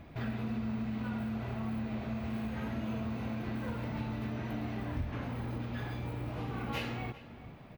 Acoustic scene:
cafe